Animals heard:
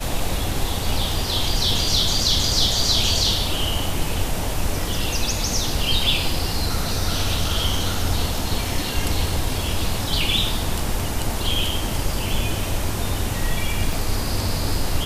Black-throated Blue Warbler, Chestnut-sided Warbler, Ovenbird, Pine Warbler, Red-eyed Vireo, Wood Thrush